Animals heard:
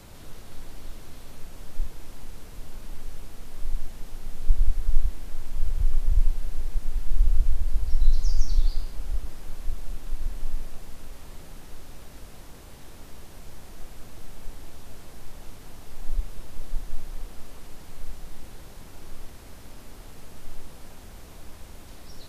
Canada Warbler